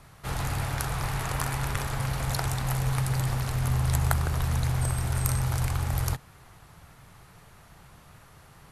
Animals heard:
unidentified bird